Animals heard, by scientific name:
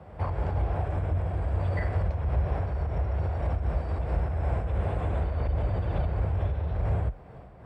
Dendropsophus elegans